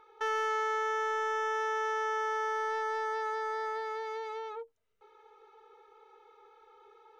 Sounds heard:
wind instrument and woodwind instrument, musical instrument, music